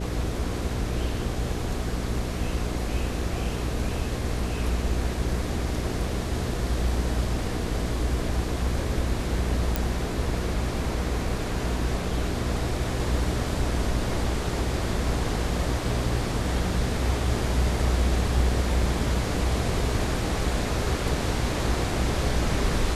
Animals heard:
Great Crested Flycatcher